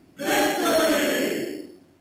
A crowd screaming victory! Down-samples to 8-bit resolution.
crowd, nes, nintendo, victory, vocal